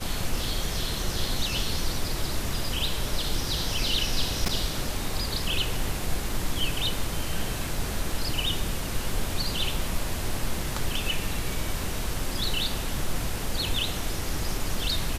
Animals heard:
Chestnut-sided Warbler, Ovenbird, Red-eyed Vireo, Wood Thrush